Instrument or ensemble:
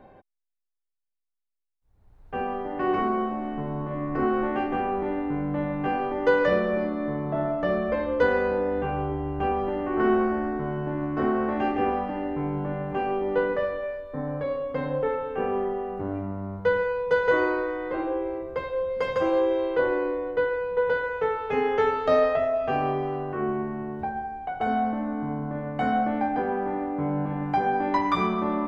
solo piano